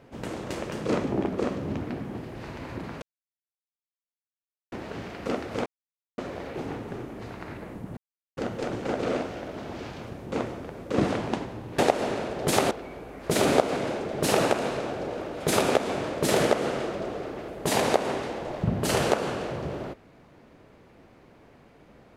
New year eve firework recording 4 channels Zoom H4N Behringer C-2 Microphones edited and post processed in Ardour
explosion, fieldrecording, fireworks, new-year